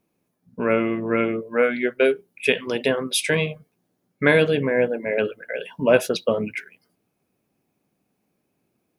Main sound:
sigh